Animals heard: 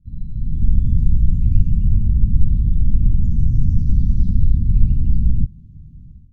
American Crow, American Robin, Black-and-white Warbler, Black-capped Chickadee, Chestnut-sided Warbler, Red-eyed Vireo, Veery